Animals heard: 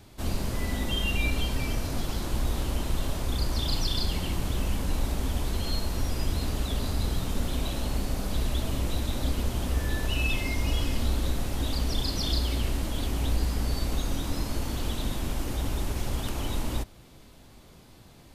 Eastern Wood pewee, Hermit Thrush, Mourning Warbler, Red-eyed Vireo